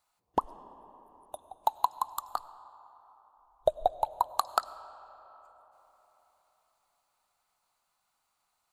pop-flash-mouth-sounds
Several different sounds of animation made with mouth
cartoon, effects, mouth, pop, sound, whoosh